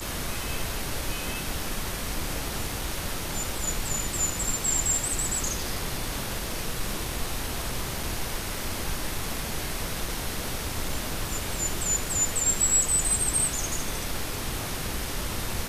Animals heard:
Golden-crowned Kinglet, Mountain Chickadee, Red-breasted Nuthatch